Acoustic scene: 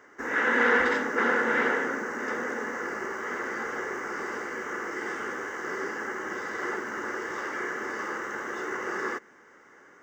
subway